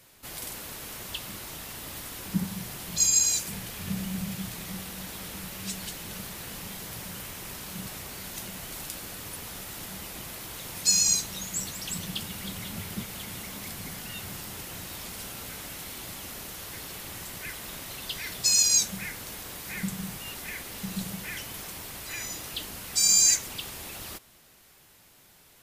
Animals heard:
Gray-backed Camaroptera, White-bellied Go-away-bird